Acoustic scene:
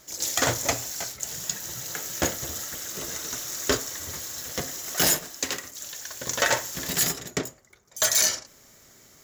kitchen